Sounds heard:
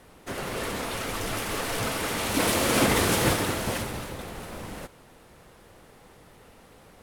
waves and surf, ocean, water